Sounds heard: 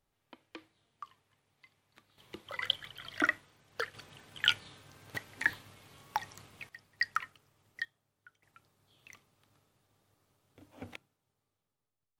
tap, fill (with liquid), trickle and dribble, chirp and tweet, engine, liquid, pour, bird vocalization and bird call and bird song, bird, wild animals, animal